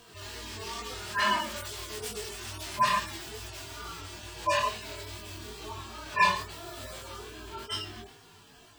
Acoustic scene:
kitchen